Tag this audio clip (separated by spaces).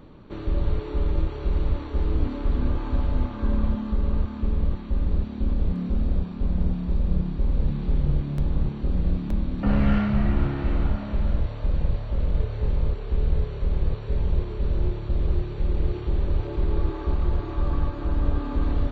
dark eerie loop creepy horror scary spooky sinister nightmare suspense